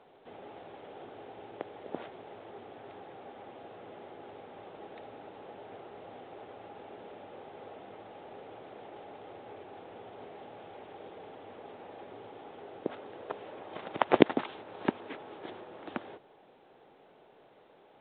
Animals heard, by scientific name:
Sepiana sepium